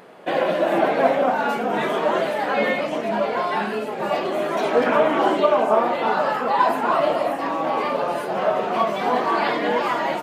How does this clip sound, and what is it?
crowd indoors bar
Crowd of people indoors in a bar. No background music.
bar, crowd, indoors, people, voices